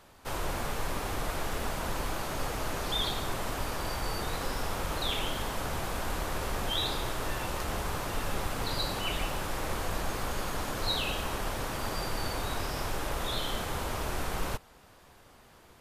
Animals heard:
American Crow, Black-throated Green Warbler, Blackburnian Warbler, Blue-headed Vireo